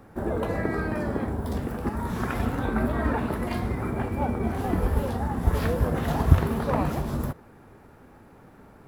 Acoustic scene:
park